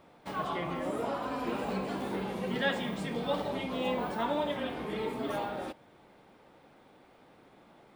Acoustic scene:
cafe